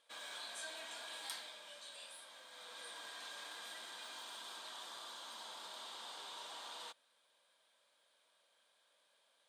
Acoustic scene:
subway